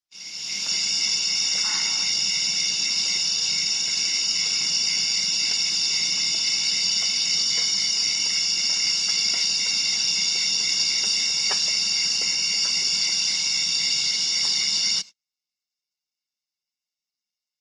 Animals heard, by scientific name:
Boana albopunctata